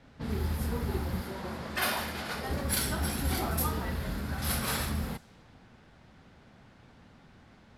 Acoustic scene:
restaurant